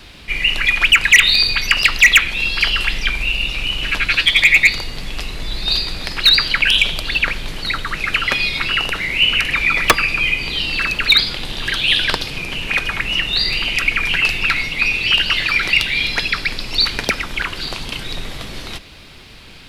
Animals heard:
Hawaii Amakihi, Iiwi, Omao, Red-billed Leiothrix